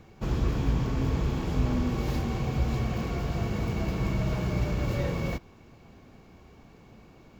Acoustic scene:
subway